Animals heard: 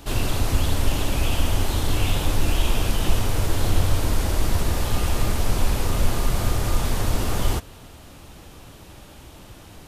Ovenbird, Scarlet Tanager